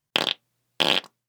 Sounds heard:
fart